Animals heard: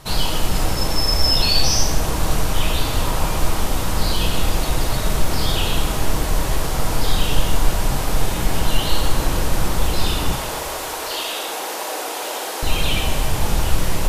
Black-throated Green Warbler, Red-eyed Vireo